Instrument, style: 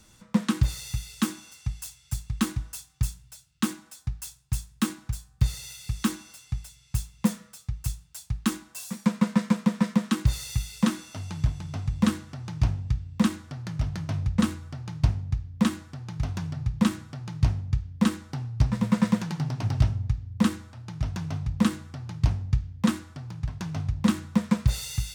drum kit, rock